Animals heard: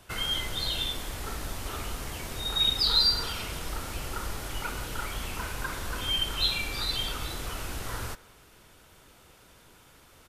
Common Raven, Hermit Thrush, Western Tanager